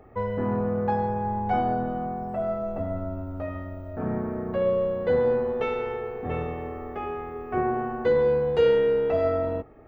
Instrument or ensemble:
solo piano